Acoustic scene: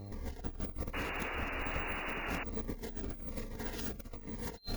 bus